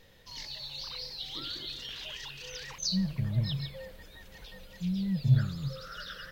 Kaulushaikara, lintuja ruovikkoisella lahdella, kevät / Bittern bellows in a canebrake on a lake in the spring, lots of other birds having a display
Kaulushaikaran matalia mylväisyjä ruovikkoisella järvellä, kuin pulloon puhallettaisiin. Kevät, järvi, runsaasti muita lintuja soitimella.
Paikka/Place: Suomi / Finland / Kitee, Puruvesi
Aika/Date: 16.05.2002
Soundfx, Field-Recording, Lintu, Yleisradio, Soidin, Bittern, Linnut, Display, Bird, Birds, Finland, Tehosteet, Luonto, Suomi, Nature, Yle, Spring, Finnish-Broadcasting-Company